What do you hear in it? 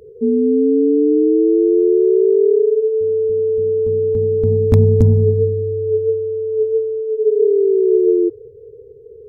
RACCA Guillaume 2019 2020 spacialship
I created a sinusoidal tone track at 440 Hz amplitude 0.8. I reduced the track to 10 seconds.
I put a reverb effect on the first 5 seconds of the track. In the last 5 seconds I put a Wahwah effect and I reduced the amplitude of 10 dB of this part of the track because my sound was saturated. I made a fondue closure on those very last seconds. I created a second sinusoidal gyrize track with parameters of frequency 220 Hz at the beginning to an amplitude of 0.2 then 440 Hz amplitude 0.3 at the end of the track. I made a fondue closure. This second track lasts 3 seconds. I created a risset battery track with the default settings. I found that the noise corresponded well to the transition that I wanted to give between the 3 and wanting to give a "defective machine" effect to my sound, I took my track with the tweeting effect and I duplicated it. I then reverse the direction of this track to paste it at the end of my wahwah effect.